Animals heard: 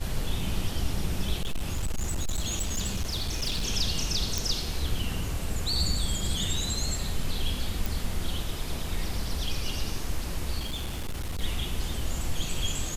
American Robin, Black-and-white Warbler, Black-throated Blue Warbler, Eastern Wood pewee, Ovenbird, Red-eyed Vireo